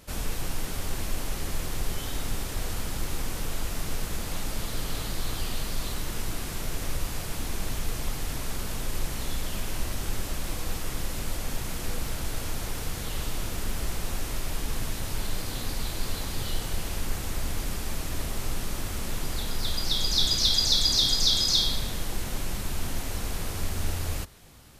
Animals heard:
Blue-headed Vireo, Ovenbird